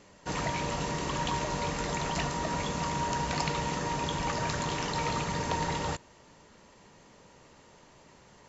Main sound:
pump